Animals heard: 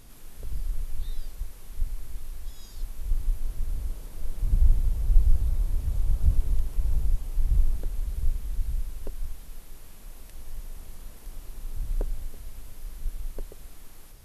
Hawaii Amakihi